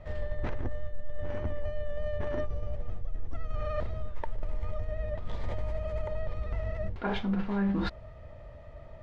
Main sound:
mosquito